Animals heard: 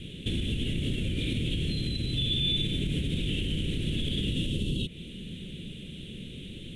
Black-capped Chickadee